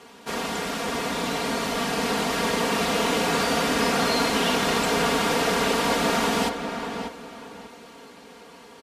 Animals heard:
Eastern Wood pewee, Hermit Thrush